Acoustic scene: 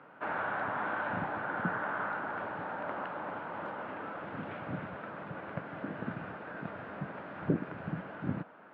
residential area